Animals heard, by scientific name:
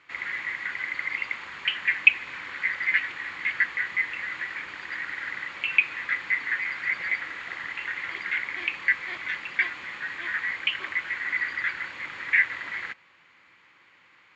Boana bischoffi, Sphaenorhynchus surdus